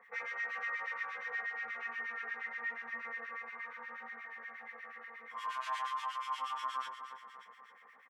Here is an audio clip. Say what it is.
Time-Stretched Electric Guitar 5
An emulation of an electric guitar, synthesized in u-he's modular synthesizer Zebra, recorded live to disk and edited and time-stretched in BIAS Peak.
blues, electric, guitar, metal, psychedelic, rock, synthesized, time-stretched, Zebra